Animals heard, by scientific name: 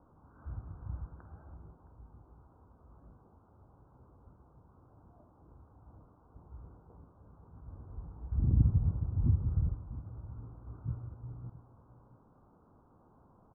Popplepsalta aeroides